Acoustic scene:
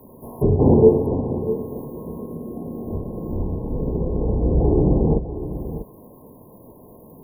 elevator